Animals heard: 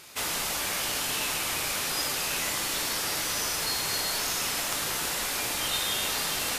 American Robin, Black-throated Green Warbler, Hermit Thrush